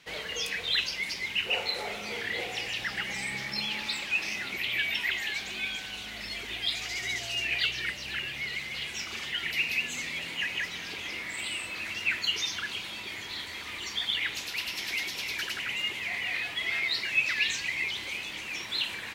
20090501.dawn.chorus.02
birds singing at dawn (6 am) near Carcabuey, S Spain. Blackbird, house sparrow, starling and nightingale among others. Some dog barkings and distant traffic. Sennheiser MKH60 + MKH30 into Shure FP24 preamp, Edirol R09 recorder. Decoded to mid-side stereo with free Voxengo VST plugin
ambiance, field-recording, birds, nature, spring, andalusia